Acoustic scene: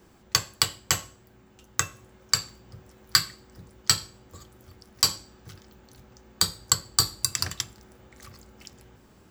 kitchen